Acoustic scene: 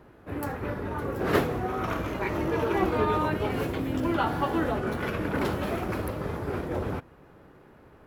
crowded indoor